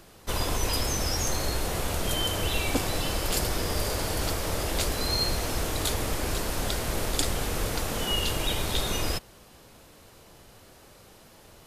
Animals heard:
Hermit Thrush, Hermit Warbler